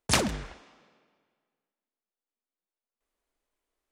Silenced Gun:2
A silenced pistol shot made of alot of different sounds! ENJOY!!